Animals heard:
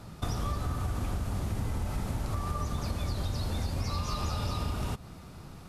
American Goldfinch, Canada Goose, Red-winged Blackbird